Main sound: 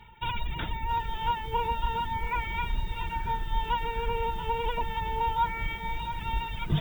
mosquito